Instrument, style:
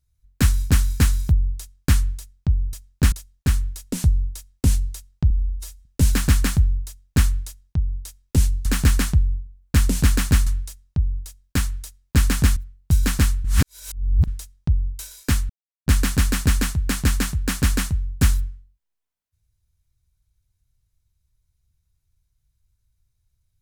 drum kit, rock